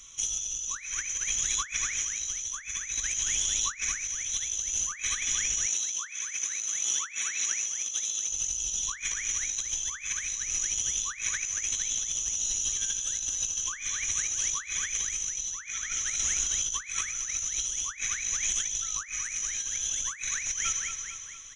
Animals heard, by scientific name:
Leptodactylus fuscus